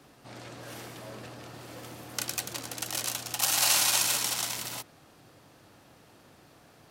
grinding beans
This is a recording of a barista grinding coffee beans at the Folsom St. Coffee Co. in Boulder, Colorado. It includes pouring the beans out of a bag and running the electric grinder.